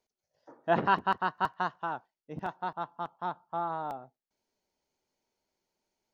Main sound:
laughter